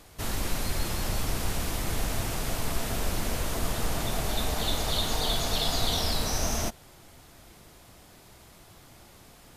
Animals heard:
Black-throated Blue Warbler, Ovenbird, Yellow-rumped Warbler